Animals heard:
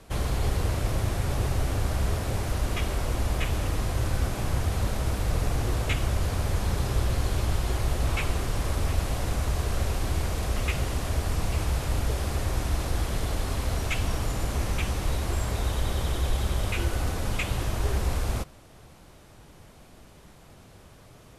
Common Grackle